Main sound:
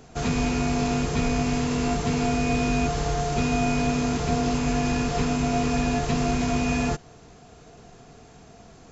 slide rail